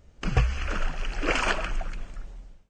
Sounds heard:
splash and splatter, liquid